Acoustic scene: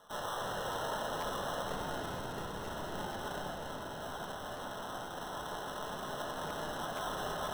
street